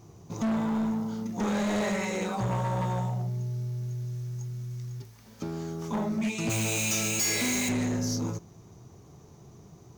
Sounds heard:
acoustic guitar, guitar, plucked string instrument, musical instrument, music